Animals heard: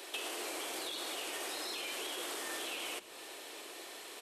Red-eyed Vireo